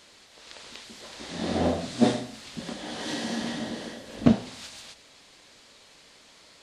Getting up from the office chair
Chair, Furniture, Office